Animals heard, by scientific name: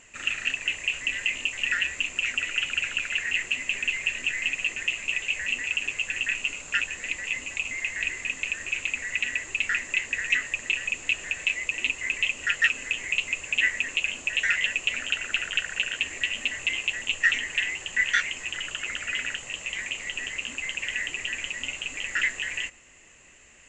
Boana bischoffi, Leptodactylus latrans, Sphaenorhynchus surdus